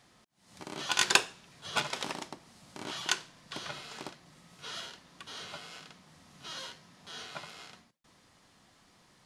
An old rocking chair in movement on the wooden floor of an apartment in Montreal.
chair, crack, squeek